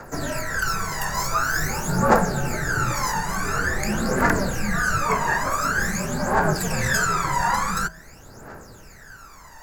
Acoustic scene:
cafe